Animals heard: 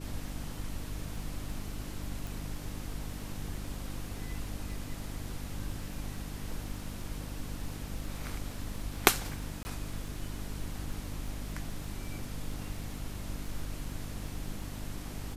Hermit Thrush